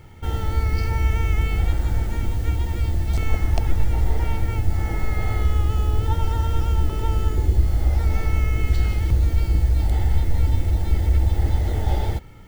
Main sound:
mosquito